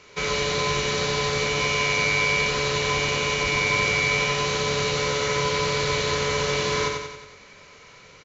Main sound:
pump